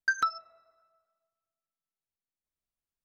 Game-like disable effect
This sound was created to pair with 131660 by Bertroff, "Game Sound Correct." It was created by pitch-shifting in Audacity the "correct" sound.
The intention is to enable the original sound to be used for "turning on" / "enable" sound effect, and this one would be used for the corresponding "turning off" / "disable" sound effect.
sound-effects, video-game, fx, digital, shut-down, incorrect, no, disable, turn-off, game